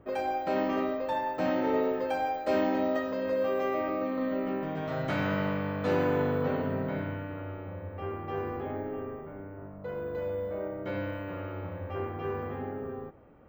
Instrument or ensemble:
solo piano